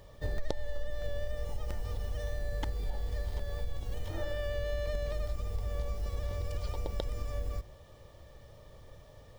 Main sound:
mosquito